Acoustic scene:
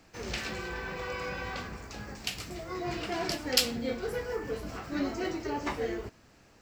crowded indoor